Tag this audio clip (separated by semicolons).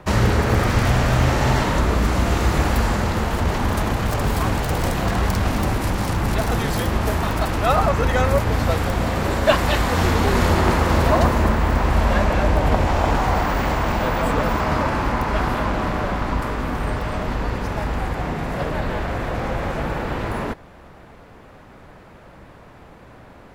Soundfield; atmosphere; street; traffic; city